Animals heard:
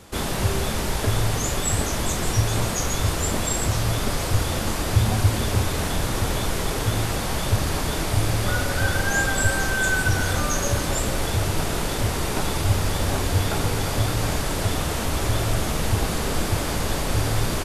Chestnut-capped Brushfinch